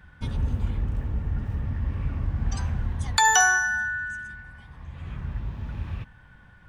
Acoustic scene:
car